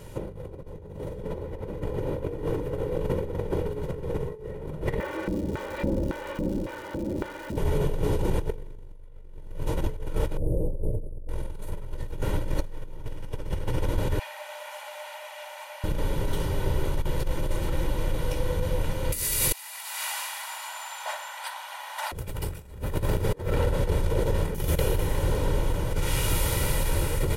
Metro-Ligne-7-Palais-Royal-Jussieu
Enregistrement sur la ligne 7 entre Palais Royal et Jussieu
metro, paris, subway, train, tunnel, underground